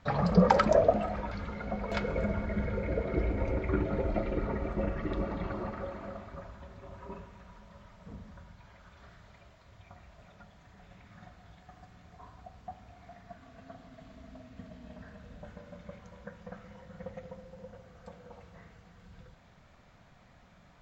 I slowed a segment of it down to get this growling gurgle sound. Enjoy!